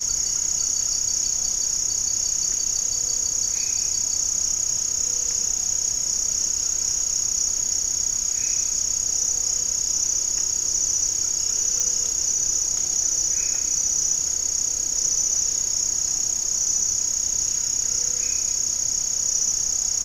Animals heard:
Black-faced Antthrush, Buff-breasted Wren, Gray-fronted Dove